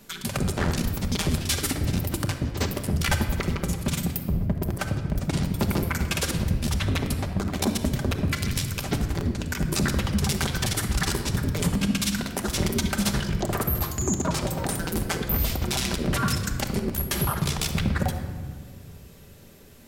An old recording made with a tool I developed in Max/MSP called "Smooth Otter"